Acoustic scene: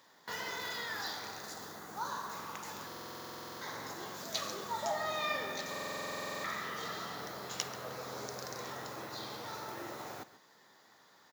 park